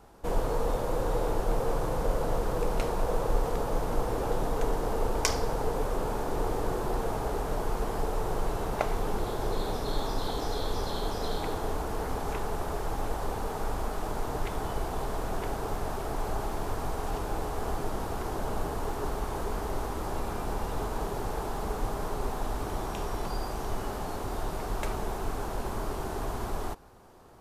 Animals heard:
Black-throated Green Warbler, Hermit Thrush, Ovenbird